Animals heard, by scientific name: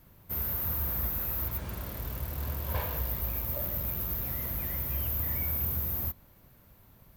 Dimissalna dimissa